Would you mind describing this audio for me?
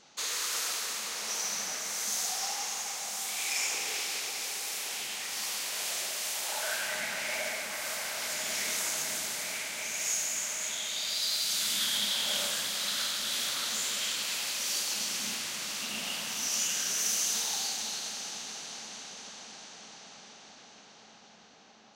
This sample is part of the "Space Drone 1" sample pack. 5 minutes of pure ambient space drone. Busy space lake.